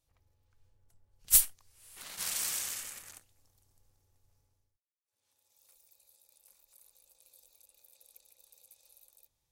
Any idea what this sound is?
Soda Water Bottle
shaking a bottle of soda water and opening it with a fizzling noise